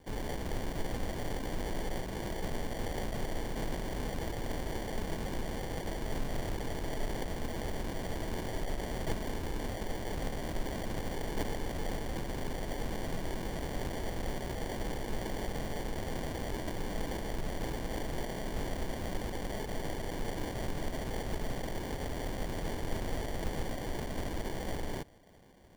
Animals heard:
Eurasian Skylark, Hawaii Amakihi, House Finch, Red-billed Leiothrix, Warbling White-eye